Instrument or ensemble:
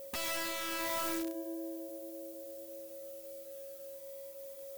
piano